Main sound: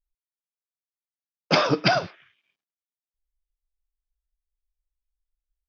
cough